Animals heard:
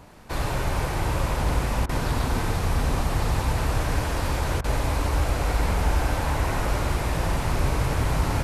American Goldfinch